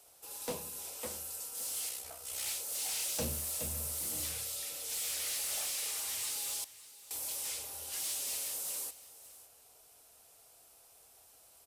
the sound of a shower recorded from inside the bathroom, very close to the water